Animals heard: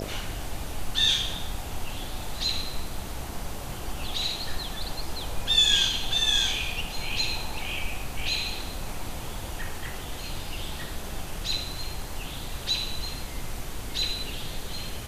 American Robin, Blue Jay, Common Yellowthroat, Great Crested Flycatcher, Red-eyed Vireo